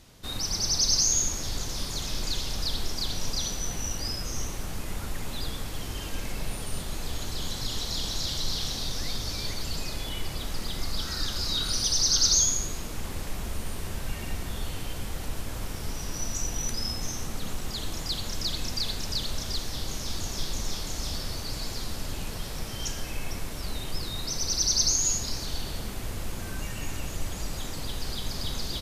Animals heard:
Black-and-white Warbler, Black-throated Blue Warbler, Black-throated Green Warbler, Chestnut-sided Warbler, Mourning Warbler, Ovenbird, Rose-breasted Grosbeak, Unknown, Wood Thrush